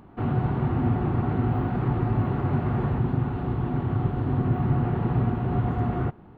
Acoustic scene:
car